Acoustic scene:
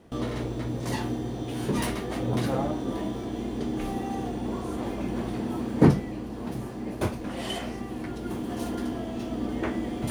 cafe